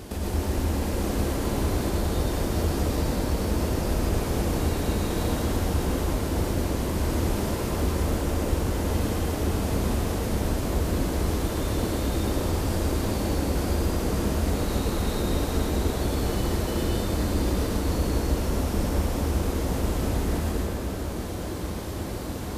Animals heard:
Hermit Thrush, Winter Wren